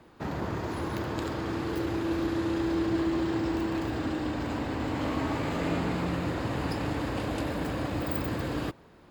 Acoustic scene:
street